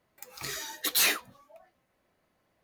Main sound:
sneeze